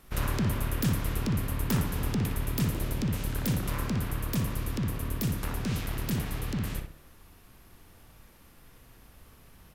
PSYTRANCE BY kris demo mix final
club, dance, electronic, mix-demo, psy-trance, trance